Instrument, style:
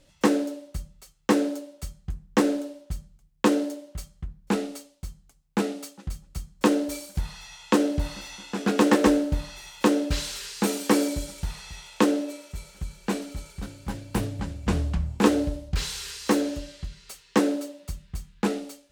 drum kit, rock